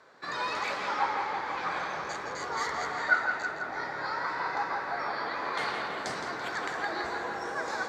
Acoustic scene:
park